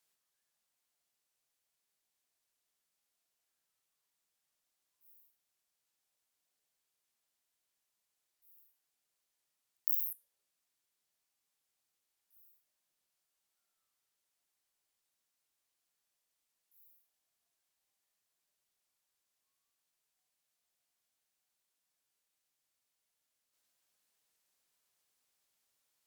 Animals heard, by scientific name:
Isophya plevnensis